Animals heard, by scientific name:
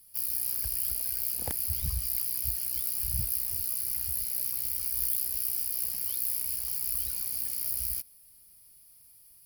Gampsocleis glabra